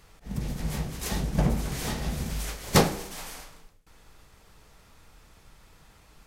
Grabación del sonido de estirar papel de wc de un lavabo del campus Upf-Poblenou. Grabado con Zoom H2 y editado con Audacity.
Recording of the sound of toilet paper in a bathroom in Upf-Poblenou Campus. Recorded with Zoom H2 and edited with Audacity.
UPF-CS13, campus-upf, papel, lavabo, wc